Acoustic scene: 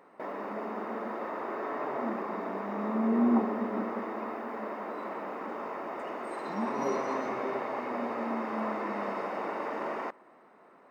street